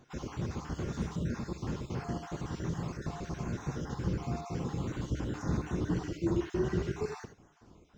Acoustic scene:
subway